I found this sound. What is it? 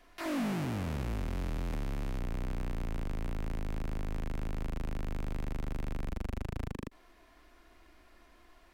Recorded from a simple battery toy, were the pitch resistor is replaced by a kiwi!
From an Emmanuel Rébus idea, with Antoine Bonnet.